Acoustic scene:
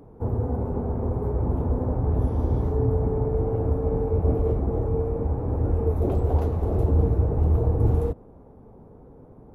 bus